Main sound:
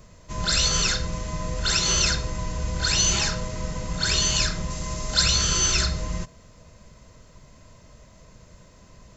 slide rail